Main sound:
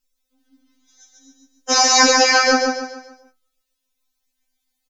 cough